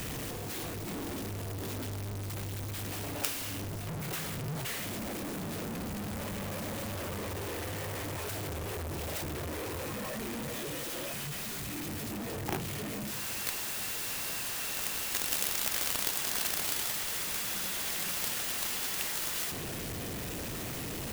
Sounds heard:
door open close, footsteps, light switch, running water, toilet flushing